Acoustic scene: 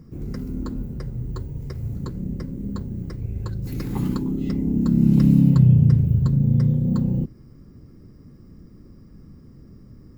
car